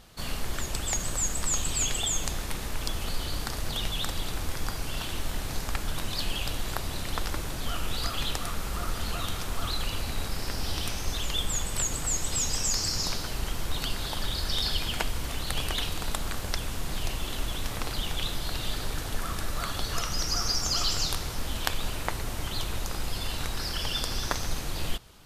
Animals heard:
American Crow, Black-and-white Warbler, Black-throated Blue Warbler, Chestnut-sided Warbler, Mourning Warbler, Red-eyed Vireo